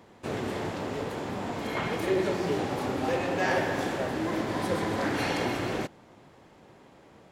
140814 Graz MainStationInt F
Surround field recording of the concourse in the main railway terminal in Graz/Austria. Trains can be heard arriving and leaving in the background, people talking and walking in the mid and near field. At the end of the recording (4:31) an arriving train is announced on the PA system.
Recorded with a Zoom H2.
These are the FRONT channels of a 4ch surround recording, mics set to 90° dispersion.
public, busy, footsteps, PA, urban, hall, people, interior, city, field-recording, train, Europe, ambiance, railway, Graz